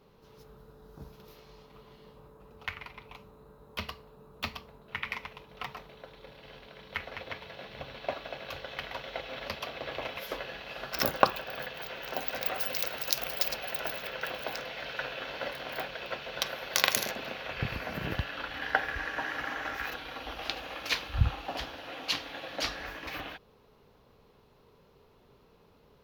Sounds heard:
coffee machine, footsteps, keyboard typing, keychain